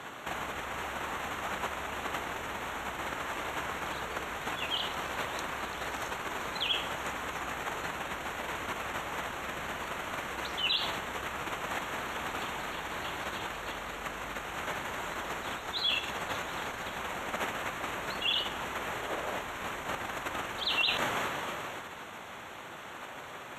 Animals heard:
Common Yellowthroat, Ovenbird, Red-eyed Vireo